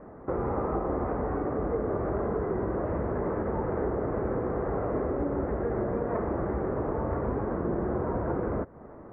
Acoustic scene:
crowded indoor